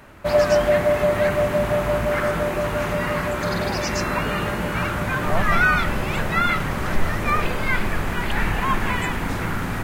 Targowek-Park-Brodnowski-godzina-14-45
PL: Nagranie zegara z Parku Bródnowskiego na Targówku w Warszawie.
ENG: Recording clock Bródno park Targowek in Warsaw.
bell, bells, clock, ring, Targ, wek, zegar